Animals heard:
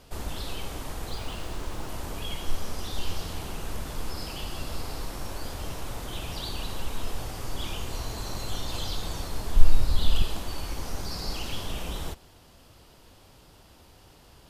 Black-and-white Warbler, Chestnut-sided Warbler, Red-eyed Vireo